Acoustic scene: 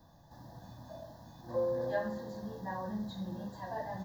cafe